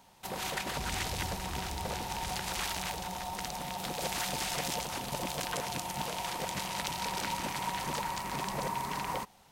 a sound model aims at simulating a conflagration, the inner microsound world of wood objects and vegetation while burning up in the fire and flames. main sound sources were processed microphone recordings, pulse-wave oscillators and filtered noise. i used a dynamic mic to record various objects such as aluminium foil when rubbed against the microphone, paper wrinkles and stone crackles. these went through a bank of modulated filters, distortion, ring modulation, granular processing and some high EQ tunings. different results from the processing were selected and layered on top of each other. envelopes were applied per each layer.
a soundscape layer (in the background) was basically created with bandpass-filtered white noise, freq-modulated sinewaves and chorusing oscillators. these went through a bank of fixed frequency resonators and multiplied with envelopes.
synthesis and processing were done in PD, additional editing/tweaking in Peak and Cubase.
competition, field-recording, fire, noise, processed, sound-design